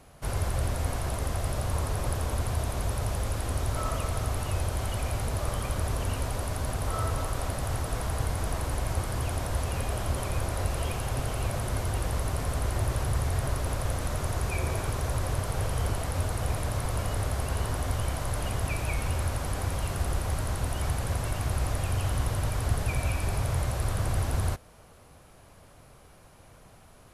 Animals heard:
Baltimore Oriole, Canada Goose